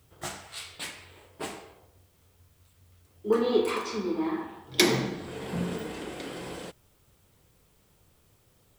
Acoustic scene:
elevator